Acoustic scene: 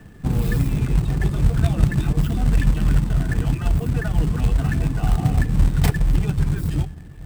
car